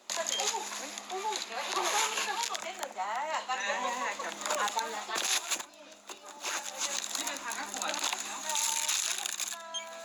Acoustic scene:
crowded indoor